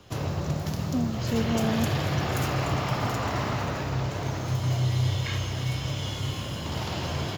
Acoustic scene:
residential area